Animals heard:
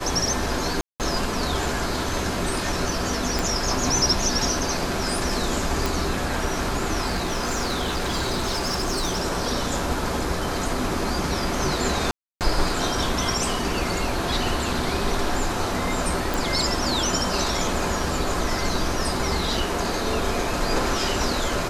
Common Tody-Flycatcher, Rufous-collared Sparrow, Slate-throated Redstart, unidentified bird